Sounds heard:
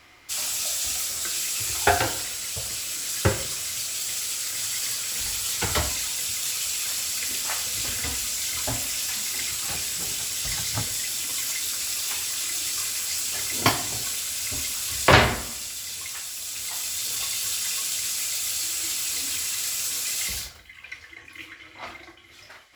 cutlery dishes, running water, wardrobe drawer open close